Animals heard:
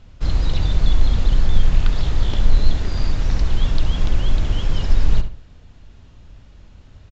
Eurasian Skylark